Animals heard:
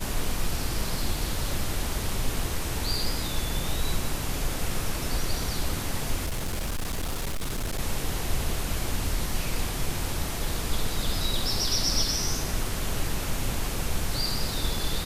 Black-throated Blue Warbler, Chestnut-sided Warbler, Eastern Wood pewee, Ovenbird